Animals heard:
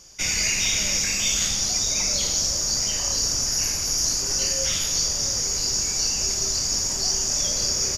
Gilded Barbet, Gray-fronted Dove, Plumbeous Antbird, Plumbeous Pigeon, Thrush-like Wren